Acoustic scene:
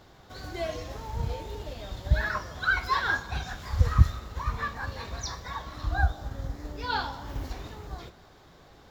park